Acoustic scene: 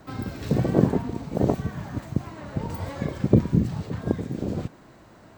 park